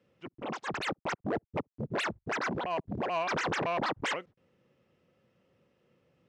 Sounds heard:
scratching (performance technique), musical instrument, music